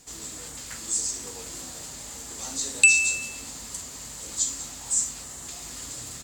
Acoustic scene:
kitchen